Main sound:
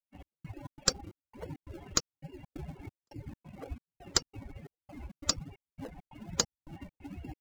valve